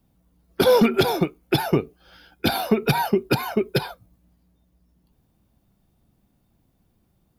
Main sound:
cough